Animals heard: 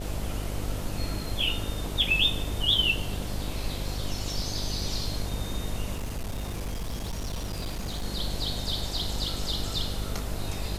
American Crow, American Robin, Black-capped Chickadee, Black-throated Green Warbler, Chestnut-sided Warbler, Ovenbird, Scarlet Tanager